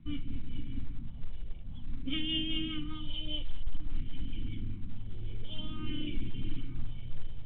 Lamb outside fence in distress, calling to its mother on the other side of the fence. Recorded on a Marantz PMD 661, 23 August 2021, with a Rode NT4.